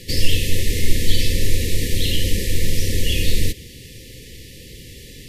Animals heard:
Red-eyed Vireo